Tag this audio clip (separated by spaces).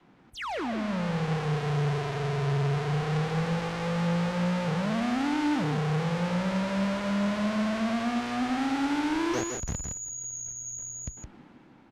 bent circuitbending electricity electronic glitch hum lofi melody noise power